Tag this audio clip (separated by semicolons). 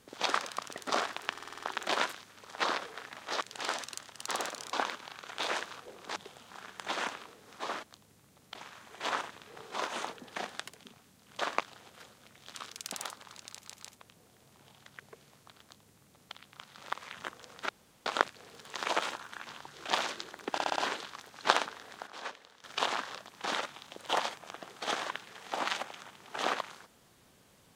High-Desert; Crunch; Walking; Crunching; Arizona; Footsteps; Solitude